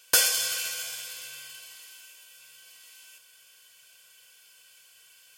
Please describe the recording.
HH13inKZ-BlHO~v15
A 1-shot sample taken of a 13-inch diameter Zildjian K/Z HiHat cymbal pair (K-series top cymbal and Z-Custom bottom cymbal), recorded with an MXL 603 close-mic and two Peavey electret condenser microphones in an XY pair. The files designated "FtSpl", "HO", "SO", and "O" are all 150,000 samples in length, and crossfade-looped with the loop range [100,000...149,999]. Just enable looping, set the sample player's sustain parameter to 0% and use the decay and/or release parameter to fade the cymbals out to taste. A MIDI continuous-control number can be designated to modulate Amplitude Envelope Decay and/or Release parameters, as well as selection of the MIDI key to be triggered, corresponding to the strike zone/openness level of the instrument in appropriate hardware or software devices.
Notes for samples in this pack:
Playing style:
Cymbal strike types:
Bl = Bell Strike
Bw = Bow Strike
E = Edge Strike
FtChk = Foot "Chick" sound (Pedal closes the cymbals and remains closed)
cymbal, velocity, multisample, 1-shot, hi-hat